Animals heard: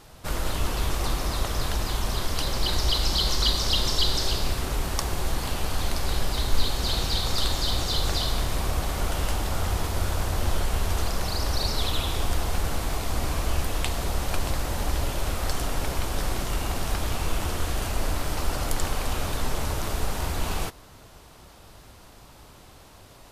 Mourning Warbler, Ovenbird